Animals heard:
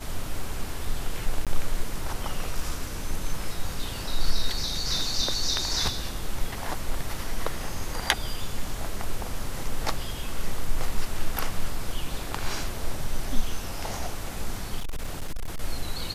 Black-throated Blue Warbler, Black-throated Green Warbler, Ovenbird, Red-eyed Vireo